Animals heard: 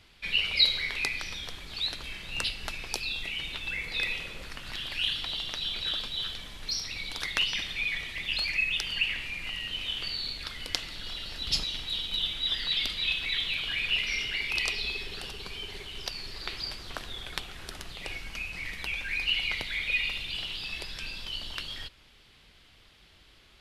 Hawaii Amakihi, Hawaii Creeper, Iiwi, Red-billed Leiothrix, Warbling White-eye